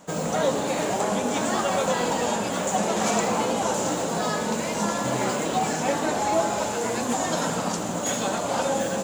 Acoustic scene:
cafe